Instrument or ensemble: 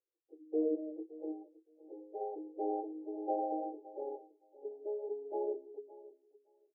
acoustic guitar